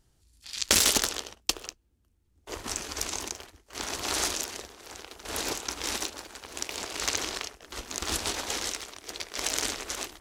ice cubes dig through and scoop up and let cubes fall drop on pile rattle
up, pile, cubes, fall, dig, ice, rattle, scoop, drop, let, through